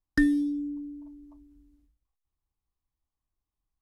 SanzAnais 62 D3 bz b
a sanza (or kalimba) multisampled with tiny metallic pieces that produce buzzs
african, percussion, sanza